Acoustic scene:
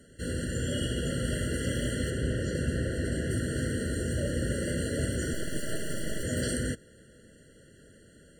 subway station